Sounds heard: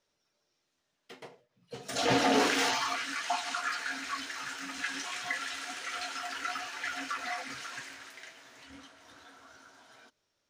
toilet flushing